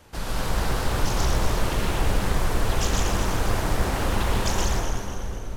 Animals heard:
Red-eyed Vireo, Rose-breasted Grosbeak